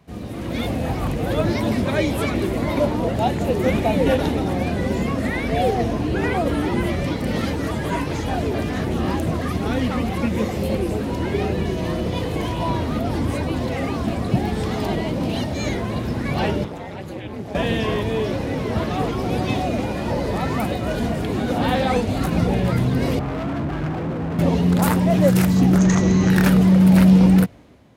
Lot's of people near the Tbilisi sea.
field-recording, sea, tbilisi